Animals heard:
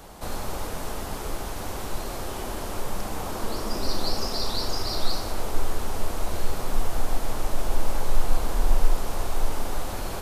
Common Yellowthroat